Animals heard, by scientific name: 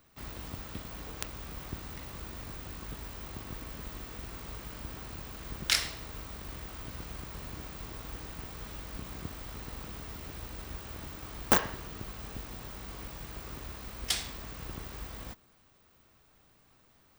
Poecilimon zimmeri